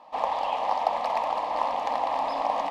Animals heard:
Red-eyed Vireo